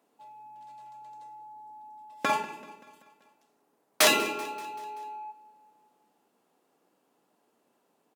Medium Steel Pipe On Concrete 1
Medium size and weight steel pipe dropped into concrete floor. Recorded in a 28,000ft³ shop so there is some natural reverb. I believe the Rode M3 mic itself was overloading due to the SPL and that's where the raspy distortion is coming from.
Rode M3 > Marantz PMD661.
metal-pipe, steel-pipe, hit, percussion, clank, drop, impact, steel, resonance, metal, ringing, smash, clang, ding, strike, industrial, ping, metallic, sustained